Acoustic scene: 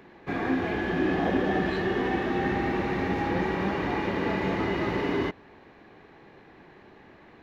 subway